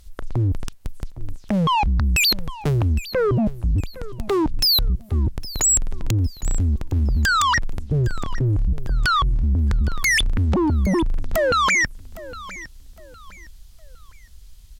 MS10-rhythmic toms clicks
Korg MS04 modulating a MS10.
MS04, analog, Korg, synthesizer